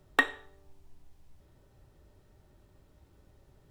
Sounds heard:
bowed string instrument, musical instrument, music